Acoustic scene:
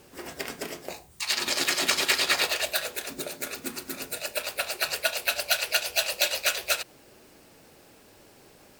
restroom